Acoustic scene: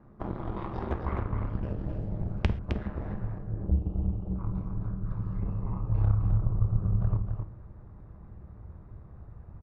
elevator